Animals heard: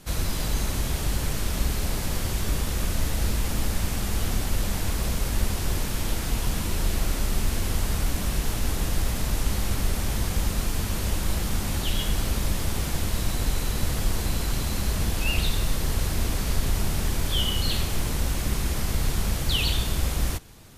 Black-throated Green Warbler, Blue-headed Vireo, Winter Wren